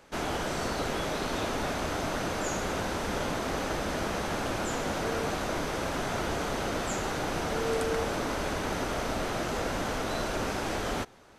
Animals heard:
Rufous-capped Warbler